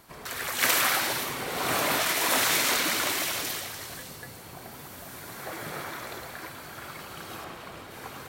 Gentle small waves lapping on shore
very close-mic recording of waves lapping on to a sandy shore.